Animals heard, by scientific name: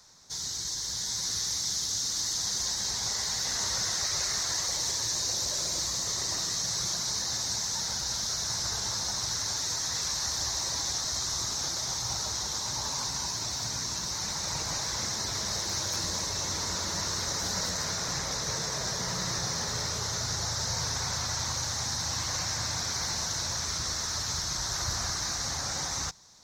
Magicicada tredecassini